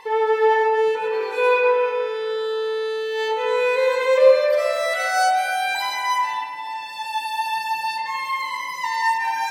The same piece, but added some concert hall reverb.
This can be perfect to use for a sad and funeral scene for a movie or a podcast story.